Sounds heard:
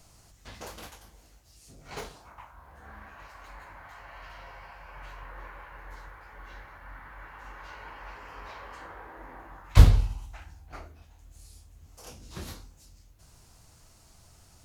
footsteps, window open close